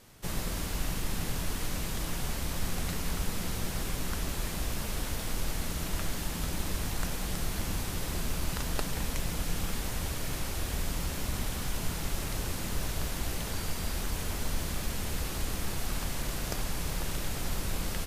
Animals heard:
Black-throated Green Warbler